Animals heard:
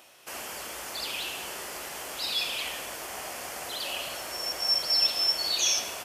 Black-throated Green Warbler, Blue-headed Vireo, Red-eyed Vireo